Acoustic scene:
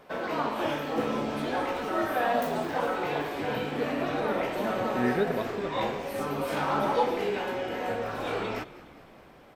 crowded indoor